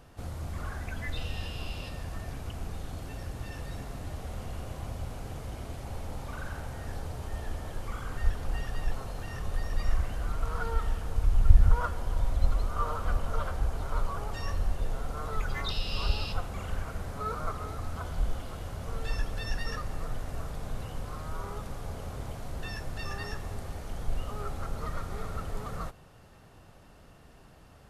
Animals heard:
Blue Jay, Canada Goose, Red-bellied Woodpecker, Red-winged Blackbird